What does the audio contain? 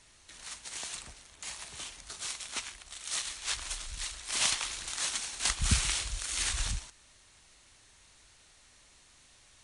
Leaves Walking Forest Late Afternoon Vienna
Leaves Walking Forest Late Afternoon near Vienna